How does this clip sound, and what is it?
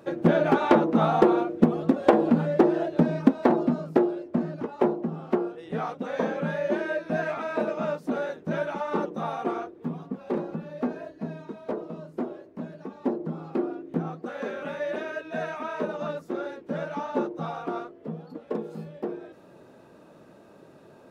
Wedding song
Arabic, Drums, grooup, men